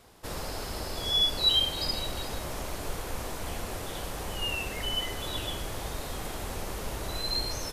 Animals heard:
Hermit Thrush, Orange-crowned Warbler